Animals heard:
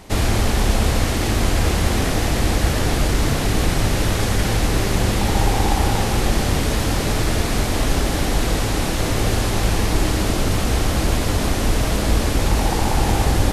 unidentified bird